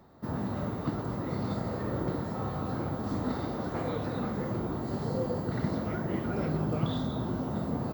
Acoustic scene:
park